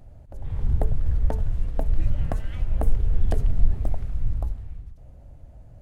High-heeled shoes repetit
campus-upf, UPF-CS12